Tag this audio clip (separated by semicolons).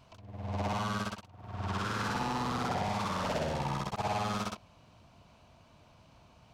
granular; loop; synthesis; jillys